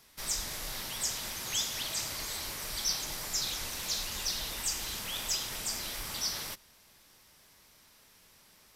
at night in the jungle - little river in background 2
same place, same night, but with less cicadas then the other recording.
field-recording, woods